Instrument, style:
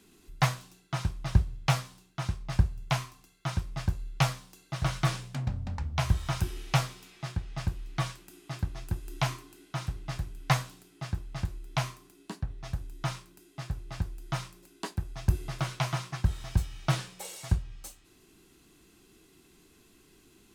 drum kit, rock